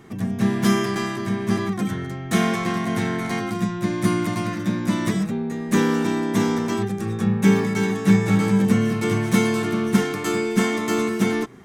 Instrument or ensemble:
acoustic guitar